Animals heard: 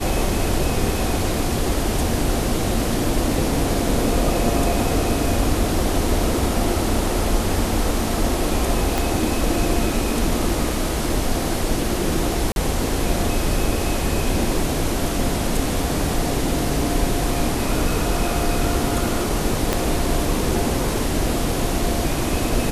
Tufted Titmouse